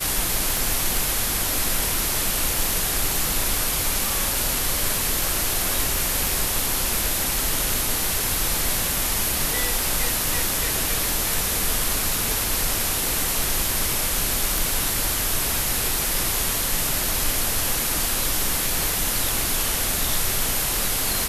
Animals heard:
Erckel's Francolin, Eurasian Skylark